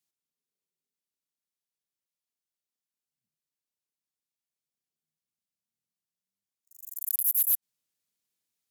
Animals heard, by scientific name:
Callicrania ramburii